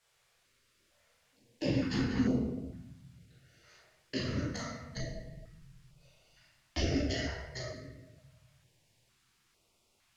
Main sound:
cough